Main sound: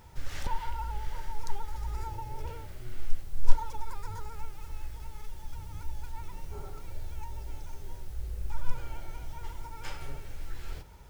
mosquito